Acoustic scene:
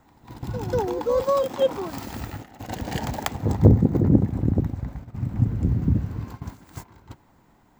park